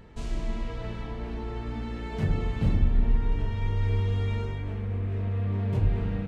Day of defeat
violin, movie, sad, orchestra, interlude, film, outro, orchestral, viola, bassoon, cello, neo-classical, filmmusic, slow, strings, finale, classical, cinematic, melancholic